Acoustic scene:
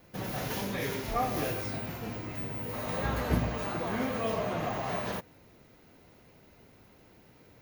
cafe